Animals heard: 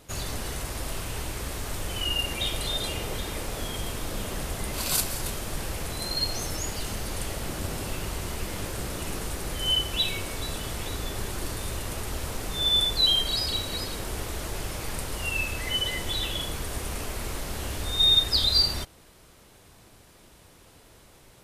Hermit Thrush